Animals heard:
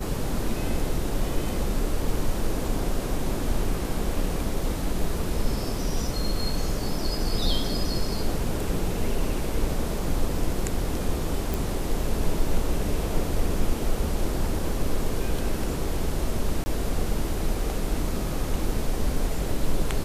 Black-throated Green Warbler, Blue-headed Vireo, Red-breasted Nuthatch, Yellow-rumped Warbler